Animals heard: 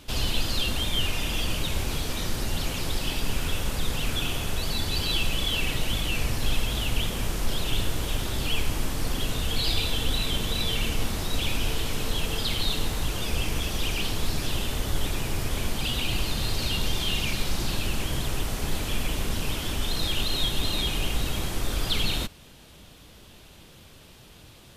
Blue-headed Vireo, Chestnut-sided Warbler, Hermit Thrush, Ovenbird, Red-eyed Vireo, Veery